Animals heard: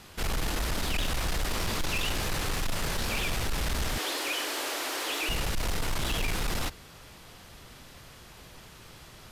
Red-eyed Vireo